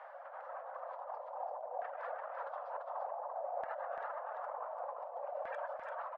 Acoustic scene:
bus